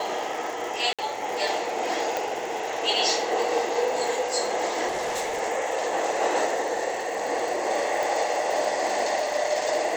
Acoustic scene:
subway